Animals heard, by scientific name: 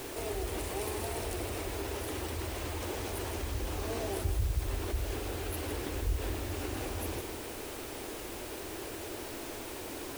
Pholidoptera griseoaptera